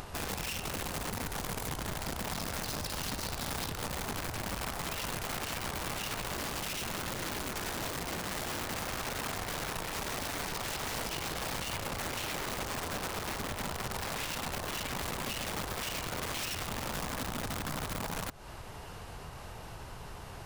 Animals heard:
American Robin, Great Crested Flycatcher, Northern Waterthrush